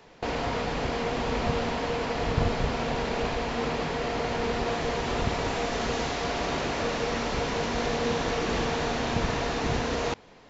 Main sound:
fan